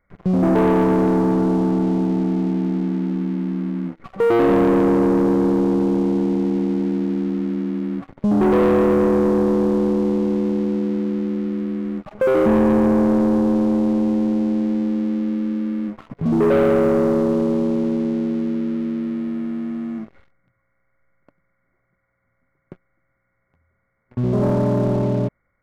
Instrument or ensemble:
electric guitar